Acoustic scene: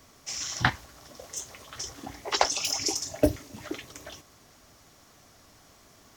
kitchen